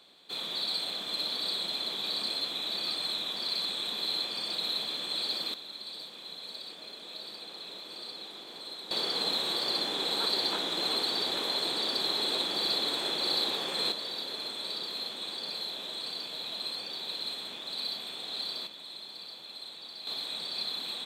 20160415 night.calm.12
Cricket chorus, some frog calls can also be heard. Audiotechnica BP4025, Shure FP24 preamp, PCM-M10 recorder. Recorded near La Macera (Valencia de Alcantara, Caceres, Spain)
calm, crickets, field-recording, insects, nature, night, peaceful, spring